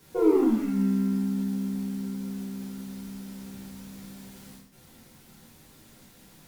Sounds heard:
guitar, plucked string instrument, musical instrument, music